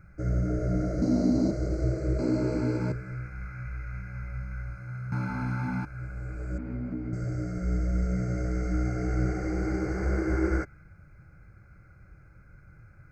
cw monk1
I made this from 10-12 different voices, stretch and reverb it. Just listen.
monk, synthesized, throat